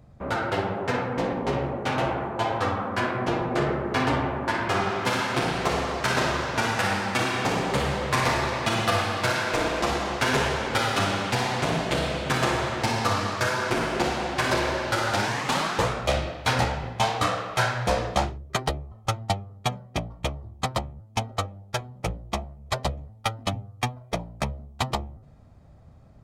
Rhythmic metalic beat2
Metallic Rhythm generated using DPO and QMMG sequenced 0-CTRL. Enjoy!
erbe-verb, improvised, makenoise, morphagene, percs, qmmg, rhythmic